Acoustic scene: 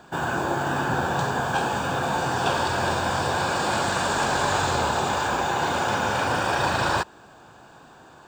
residential area